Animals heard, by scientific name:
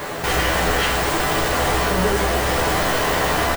Phaneroptera falcata